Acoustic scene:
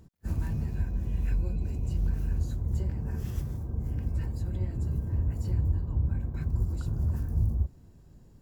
car